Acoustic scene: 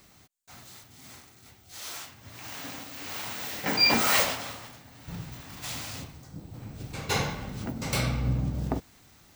elevator